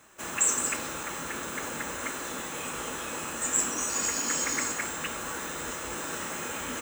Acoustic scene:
park